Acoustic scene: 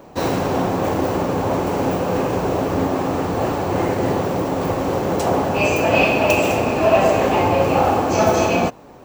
subway station